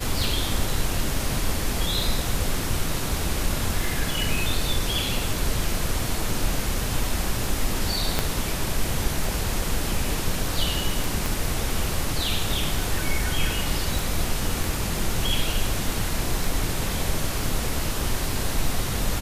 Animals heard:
Blue-headed Vireo, Hermit Thrush